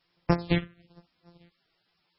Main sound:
cough